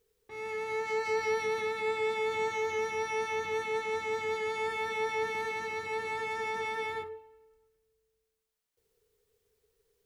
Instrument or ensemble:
cello